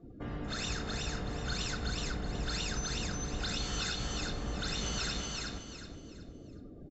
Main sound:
slide rail